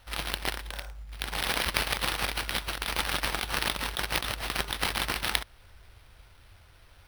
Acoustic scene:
kitchen